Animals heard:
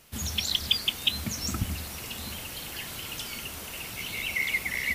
African Thrush